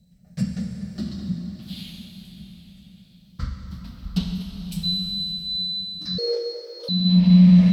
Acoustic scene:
kitchen